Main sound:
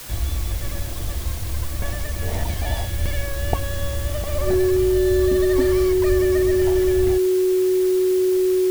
mosquito